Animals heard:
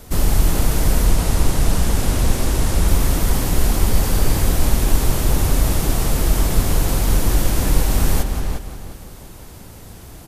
Black-throated Green Warbler